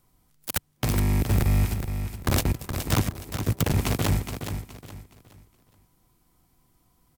bad contact 1
this is the sound of a fake contact in electrical chain
CLICK, ELECTRICITY, CONTACT